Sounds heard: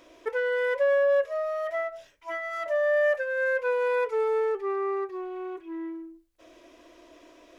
wind instrument and woodwind instrument, musical instrument, music